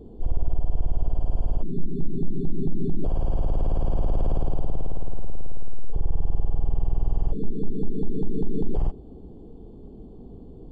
Fx Glitch 5
5, glitch